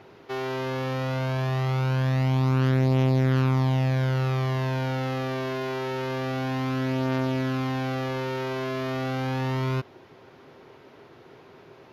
Simple 3Saw C4 Note detuned MONO Sample; created in Milkytracker with the Synthesisfunction in the Sampleeditor, the Instrumentseditor plus one Pattern to execute the C4 Notes. This may be loaded into a Sampler and edited with Envelopes and a Filter etc. to get a complete Sound. Thanks for listening.